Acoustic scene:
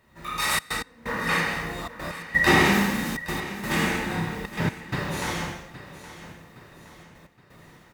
crowded indoor